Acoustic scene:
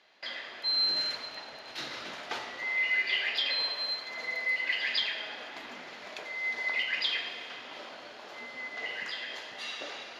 subway station